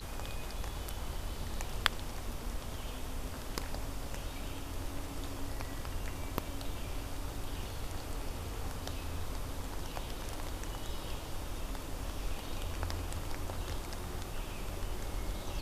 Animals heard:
Hermit Thrush, Ovenbird, Red-eyed Vireo